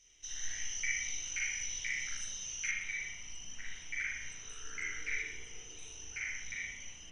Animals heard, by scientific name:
Leptodactylus fuscus, Pithecopus azureus